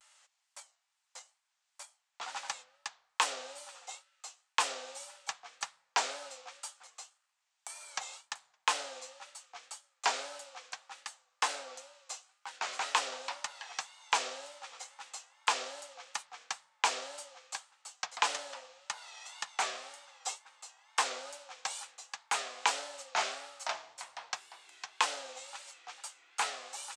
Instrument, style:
drum kit, rock